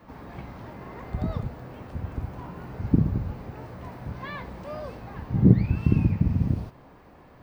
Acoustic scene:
residential area